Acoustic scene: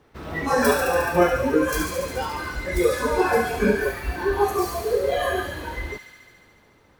subway station